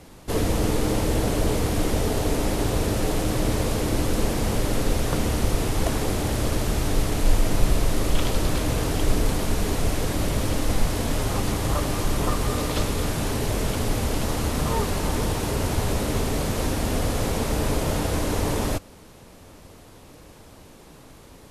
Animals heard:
Canada Goose